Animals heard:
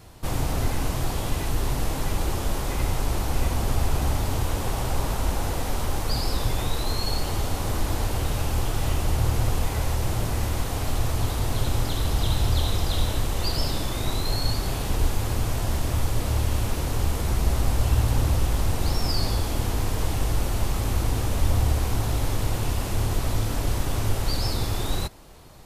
Eastern Wood pewee, Ovenbird